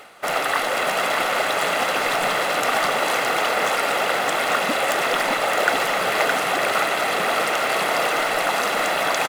waterflow loop
to my surprise I found that vivid rushing watersound seems to be loopable at any moment of the recording. (recording 3 of 3)
creek, nature, finland, liquid, stream, river, relaxing, water